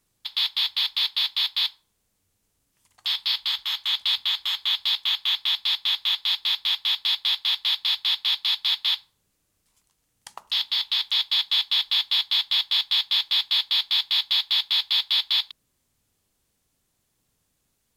Animal Cricket Toy
beast, creature, critter, growl, horror, monster, roar, vocalization, zombie